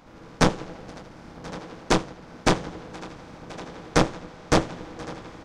dub drums 007 snaredelayz
up in space, echomania
experimental, reaktor